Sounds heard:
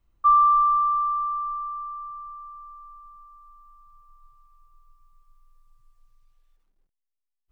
keyboard (musical), musical instrument, music